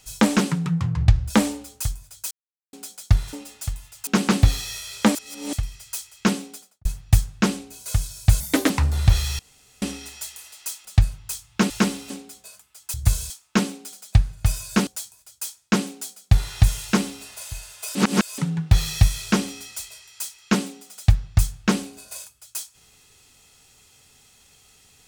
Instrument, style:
drum kit, rock